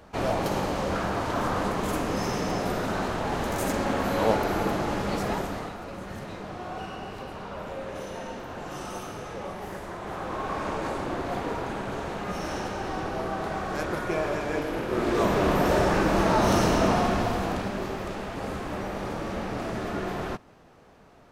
fiumicino airport
Ambience of hall in Terminal 2, Fiumicino - Leonardo da Vinci International Airport, Italy.
airport, terminal-2, fiumicino, hall, indoor, tascam, ambience, italy, dr-100